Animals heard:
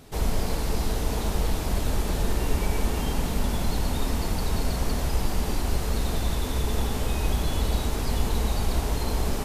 Black-throated Blue Warbler, Hermit Thrush, Winter Wren